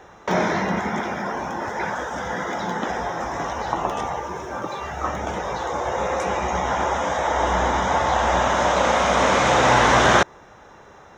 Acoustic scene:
residential area